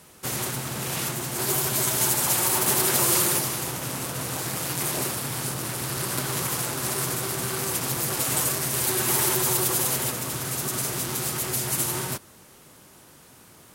Large Swarm of Buzzing Flies
recorded on a Sony PCM D50
Buzzing, Flies, Large, Swarm